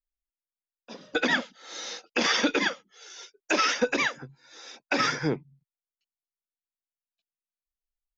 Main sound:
cough